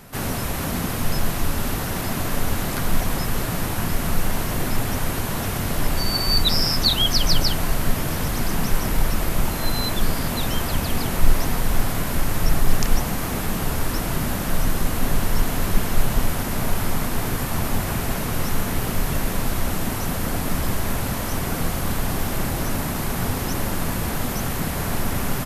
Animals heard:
American Pipit, White-crowned Sparrow